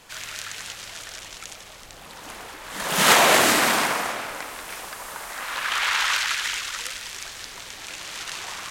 Sea Water on pebbles
Close-up recording of the peculiar sound made by water washing the pebbles on the beach of Etrétat (Northern France).
sea, beach, pebbles, water, seashore, field-recording